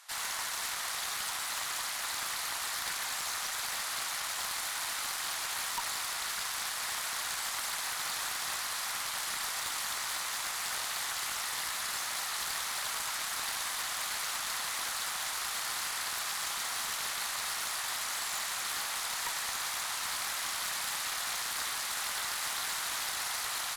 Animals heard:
unidentified bird